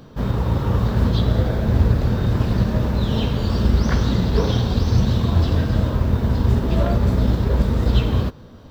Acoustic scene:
residential area